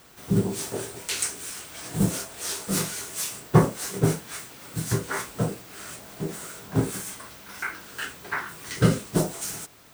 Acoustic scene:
restroom